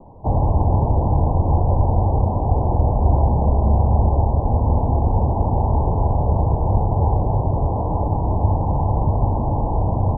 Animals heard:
Tufted Titmouse